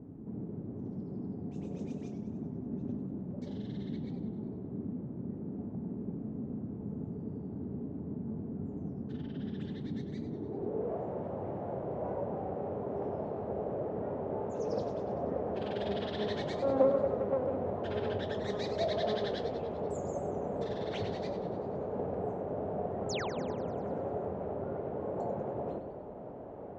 The little birds seemed both angry and intrigued at the sight of the tripod, the blimp containing an Audiotechnica BP4025, and the Sound Devices Mixpre-3 that recorded the encounter. Registered near Aceña de la Borrega, Cáceres Province (Extremadura, Spain)